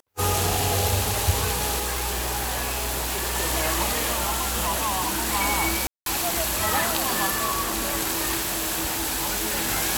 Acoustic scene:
park